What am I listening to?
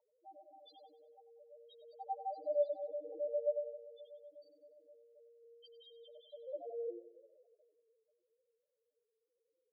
Short loop of an ambient track.
music, electro, ambient, loop, electronic, sample, atmosphere